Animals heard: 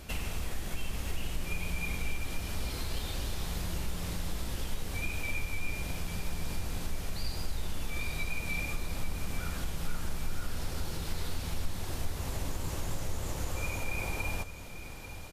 American Crow, Black-and-white Warbler, Eastern Wood pewee, Scarlet Tanager, Tufted Titmouse